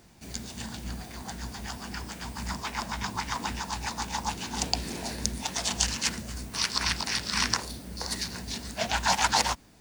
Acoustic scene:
restroom